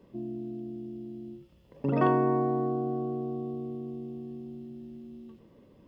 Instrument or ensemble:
electric guitar